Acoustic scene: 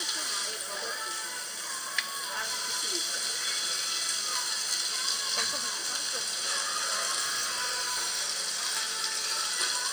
restaurant